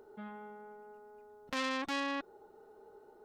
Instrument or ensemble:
acoustic guitar